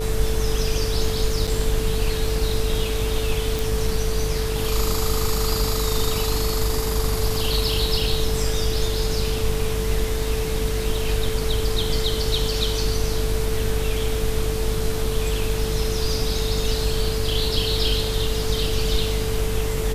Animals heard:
Black-capped Chickadee, Chestnut-sided Warbler, Eastern Wood pewee, Mourning Warbler, Ovenbird, Red Squirrel, Red-eyed Vireo, Veery